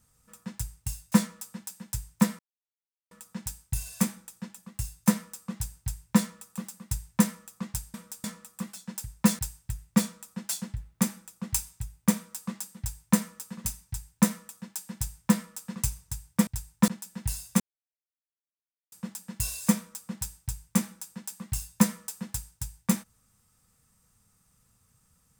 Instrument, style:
drum kit, funk